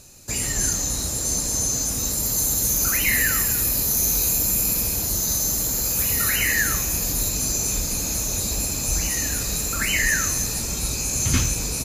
Birds and bugs and other sounds at night in the mountains near Dominical, Costa Rica. Recorded December 2015 with an iPhone.